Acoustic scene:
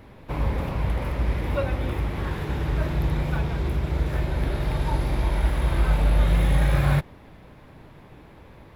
residential area